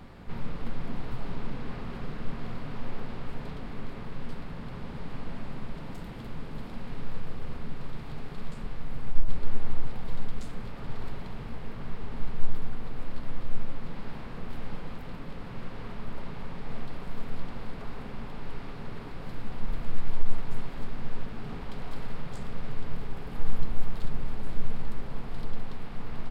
porto 19-05-14 quiet to moderate waves on rock beach 5m from surf break
Quiet day, close recording of the breaking waves.
sea-side, binaural, wave, wind, field-recording, sea, tide, atlantic, surf